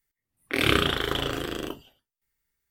tongue funny sound
mouth, human, flicker, tongue